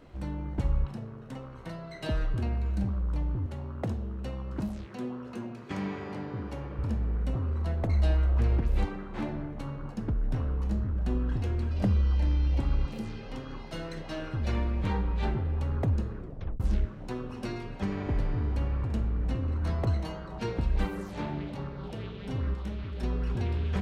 Thanks, and have a nice day! I also added some sweet FX, too! :P
Sound Count: 37
Tempo: 120 BPM
Victornatas, haunted, thrill, creepy, suspense, combination, horror